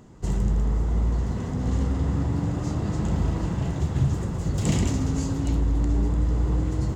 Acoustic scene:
bus